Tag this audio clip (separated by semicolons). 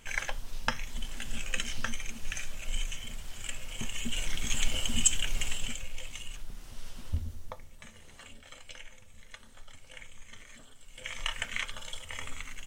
scrape; sample; Foley